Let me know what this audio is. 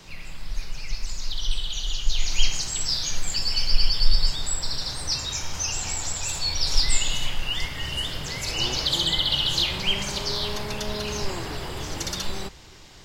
Field-recording of nature in Austria. My first recording done with a "Zoom recorder". Hope you enjoy.